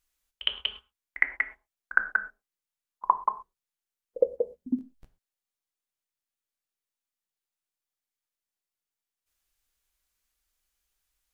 a selection of several pitched and lfo clicks.
clicks, buttons, pitch